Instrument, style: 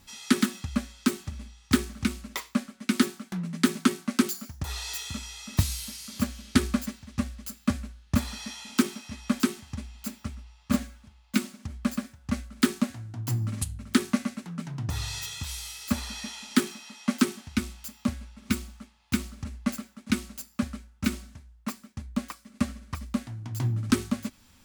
drum kit, neworleans